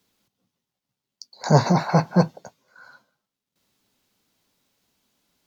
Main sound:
laughter